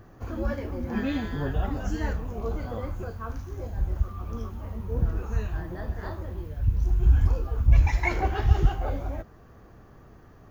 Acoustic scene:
park